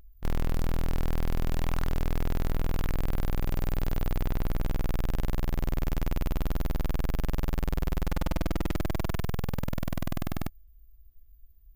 check your volume! Some of the sounds in this pack are loud and uncomfortable.
A collection of weird and sometimes frightening glitchy sounds and drones.
This was created by importing a bmp file into audacity as raw data.
background, data, distortion, drone, electricity, feedback, glitch, inteference, machine, noise, power, raw, static